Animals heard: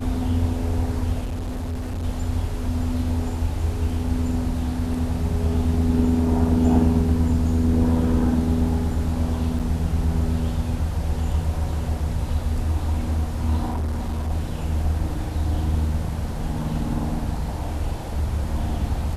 unidentified bird